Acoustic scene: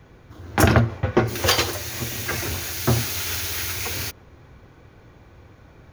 kitchen